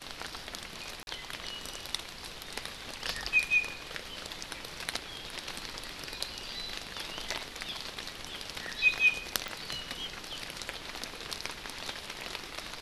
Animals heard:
Iiwi